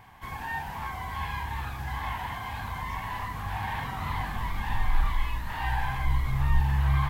A swarm of geese over my house, recorded with a tascam dr-07 mkII and processed with voxengo's voxformer.